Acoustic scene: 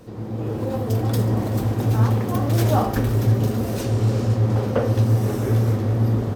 crowded indoor